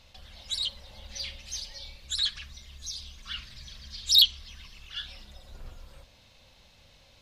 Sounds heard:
chirp and tweet, bird, wild animals, animal, bird vocalization and bird call and bird song